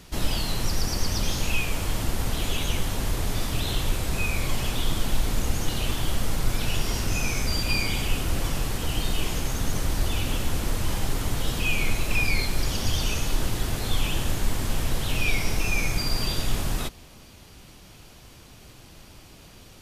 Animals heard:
Black-capped Chickadee, Black-throated Blue Warbler, Black-throated Green Warbler, Blackburnian Warbler, Red-eyed Vireo, Tufted Titmouse